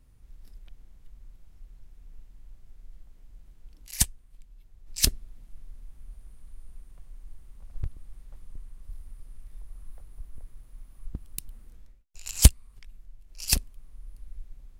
record of a lighter, can hear a fire )
cricket, lighter, fire, zippo